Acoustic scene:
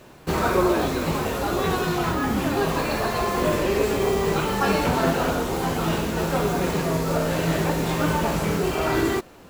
crowded indoor